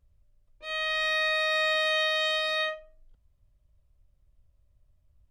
Violin - Dsharp5
Part of the Good-sounds dataset of monophonic instrumental sounds.
instrument::violin
note::Dsharp
octave::5
midi note::63
good-sounds-id::3624